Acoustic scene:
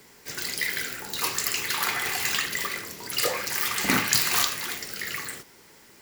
restroom